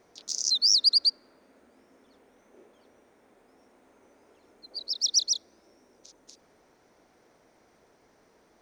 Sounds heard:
bird vocalization and bird call and bird song, bird, wild animals, animal